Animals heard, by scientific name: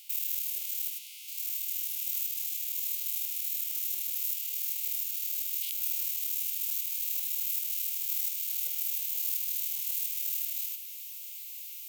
Vichetia oblongicollis